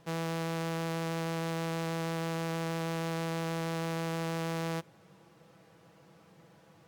Transistor Organ Violin - E3
Sample of an old combo organ set to its "Violin" setting.
Recorded with a DI-Box and a RME Babyface using Cubase.
Have fun!
70s, sample, strings, electric-organ, electronic-organ, vibrato, analogue, transistor-organ, vintage, raw, combo-organ, string-emulation, analog